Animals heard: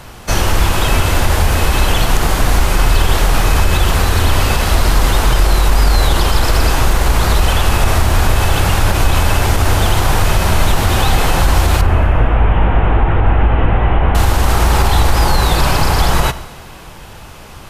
Black-throated Blue Warbler, Black-throated Green Warbler, Blue Jay, Red-breasted Nuthatch, Red-eyed Vireo